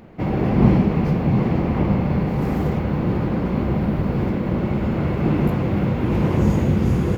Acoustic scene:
subway